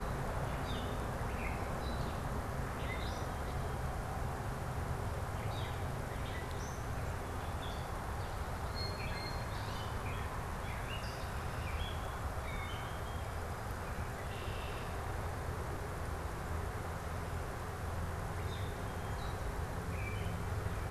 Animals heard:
Blue Jay, Gray Catbird, Red-winged Blackbird